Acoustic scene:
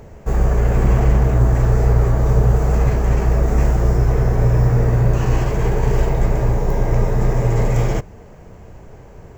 elevator